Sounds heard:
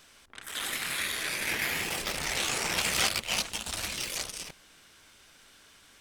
tearing